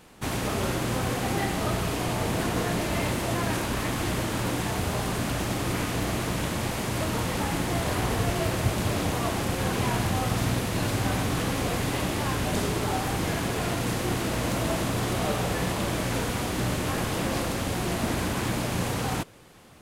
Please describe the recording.
People talking in Korean, motorbike, water. At Noryangjin Fish Market.
20120718